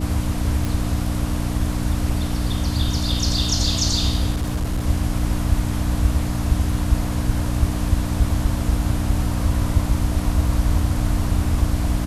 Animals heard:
Ovenbird